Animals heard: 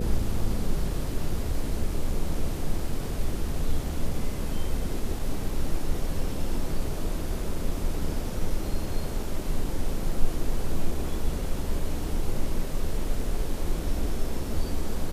Black-throated Green Warbler, Hermit Thrush